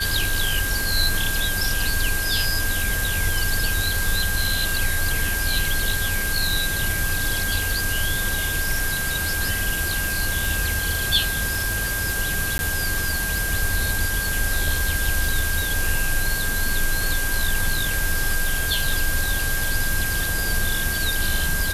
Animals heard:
Eurasian Skylark, Hawaii Amakihi